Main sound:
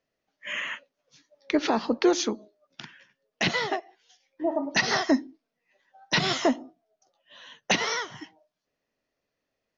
cough